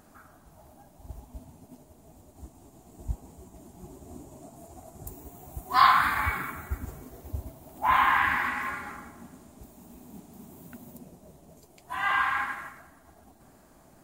Fox screaming in the night
red fox screeching